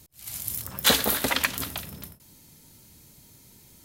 Escombros caen por explosion
debris foley sound
foley, rocks, explosion